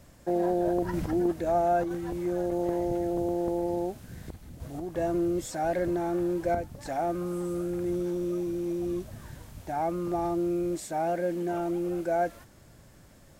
20070619 130507 buddha gebed borobudur
Prayer to Buddha on top of the Borobudur temple. Java, Indonesia.
- Recorded with iPod with iTalk internal mic.
borobodur, buddha, indonesia, prayer